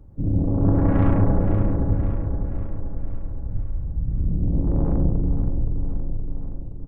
An abstract electronic sound produced using oscillator/Arpeggiator/LFO/delay vst´s and and edited in audition.
perhaps suitable for dark ambient industrial soundscapes / sound design
oscillator, abstract, sound, electronic